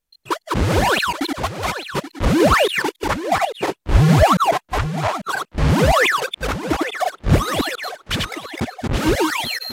This is part of a series of experimental synthesized tracks I created using a Korg Kaoss Pad. Performed and recorded in a single, real-time situation and presented here with no added post-production.
The KAOSS PAD lets you control the effect entirely from the touch-pad in realtime. Different effect parameters are assigned to the X-axis and Y-axis of the touch-pad and can be controlled simultaneously, meaning that you can vary the delay time and the feedback at the same time, or simultaneously change the cutoff and resonance of a filter. This means that complex effect operations that otherwise would require two hands on a conventional knob-based controller can be performed easily and intuitively with just one hand. It’s also easy to apply complex effects by rubbing or tapping the pad with your fingertip as though you were playing a musical instrument.
electronica, kaoss-pad, synth